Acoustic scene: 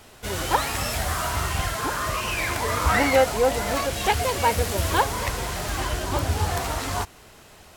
park